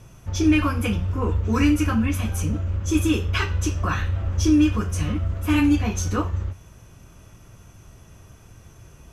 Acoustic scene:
bus